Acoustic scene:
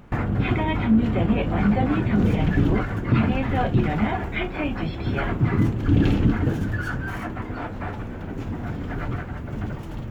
bus